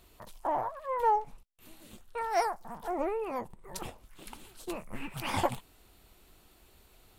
small creature eats meat or something full
small creature eats meat or something will full mouth, eating sounds, food sounds, munch, chomp, munching
eat, food, munch